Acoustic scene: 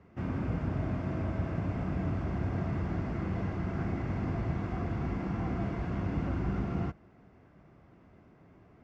subway